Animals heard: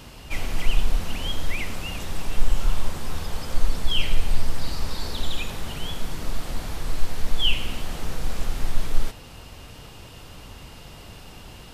Mourning Warbler, Rose-breasted Grosbeak, Veery